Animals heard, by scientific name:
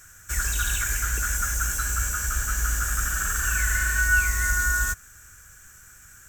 Quesada gigas